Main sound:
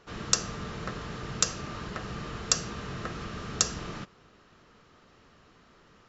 valve